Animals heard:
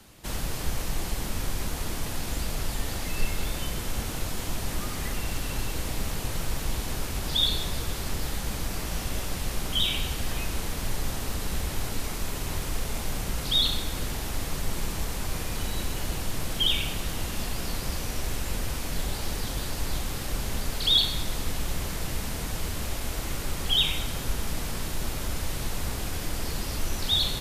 Blackburnian Warbler, Blue-headed Vireo, Common Yellowthroat, Hermit Thrush, Red-winged Blackbird, Yellow-rumped Warbler